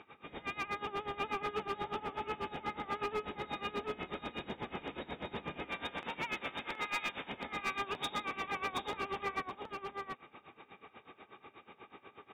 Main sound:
mosquito